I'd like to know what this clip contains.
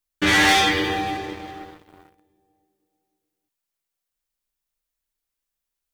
Plucked Remix 01
This is one in a series of remixes of AlienXXX's Contact Mic sample pack.
fx, mic, rubberband, processed, remix, contact